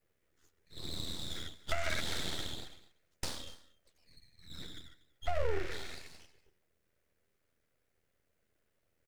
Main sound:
sigh